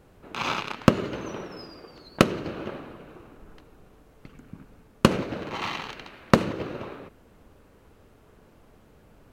Firework Display 2 - Re-upload!
blasts, explosions, explosives, fireworks, pyrotechnics, rockets